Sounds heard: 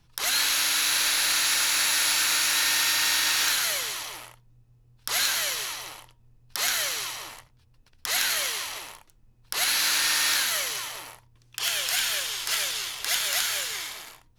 drill, power tool, tools